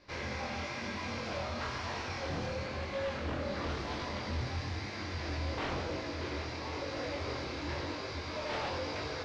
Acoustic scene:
restroom